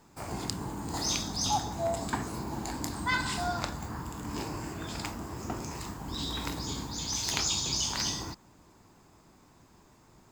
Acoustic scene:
park